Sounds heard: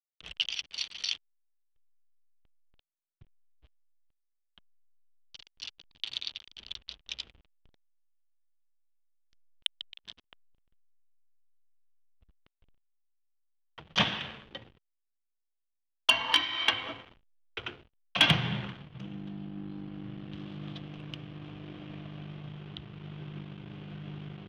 cutlery dishes, footsteps, keychain, microwave